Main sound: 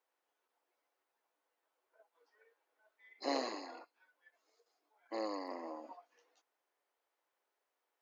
sigh